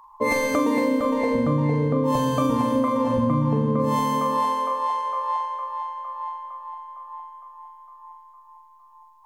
Synth arpegio delay
I´ve made this sequence with a virtual synth with my own parameters.
sequence, synth, phase, arpegio, progression, melody